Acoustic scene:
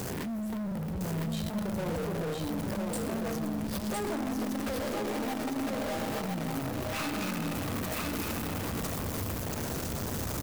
elevator